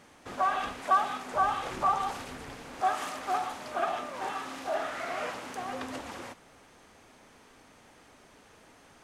Characteristic Sea-lion call, Recorded from a small boat at Sea of Cortez, Baja California, Mexico. Shure WL183 mics, Fel preamp, Olympus LS10 recorder
field-recording, otarid, sea-lion, seals